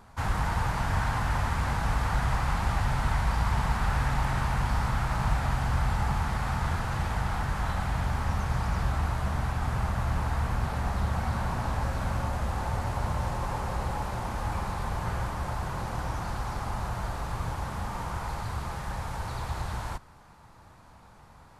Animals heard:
American Goldfinch, Chestnut-sided Warbler